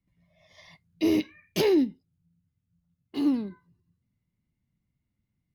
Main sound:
throat clearing